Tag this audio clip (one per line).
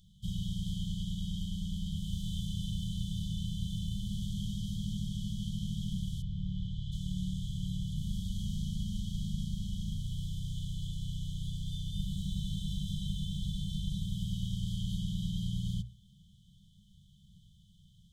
game
gameloop
games
loop
melody
music
organ
piano
sound
synth
tune